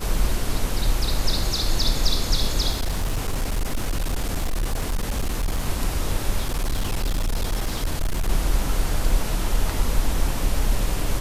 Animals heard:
Ovenbird